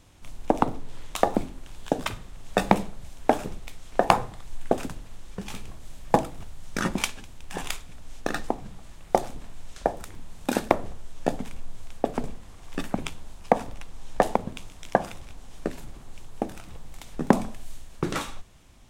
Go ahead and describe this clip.
walking with my wooden shoes on a concrete road. Equipment that is used: Zoom H5 recorder + Audio-Technica BP4025 Microfoon.